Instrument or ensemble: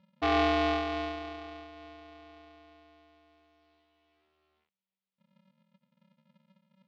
dan tranh